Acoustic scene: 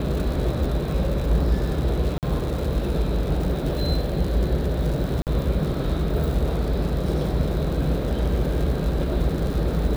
subway station